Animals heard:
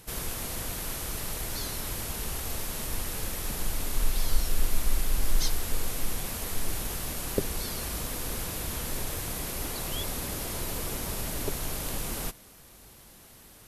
Hawaii Amakihi